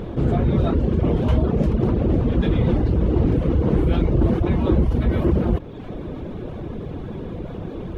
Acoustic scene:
subway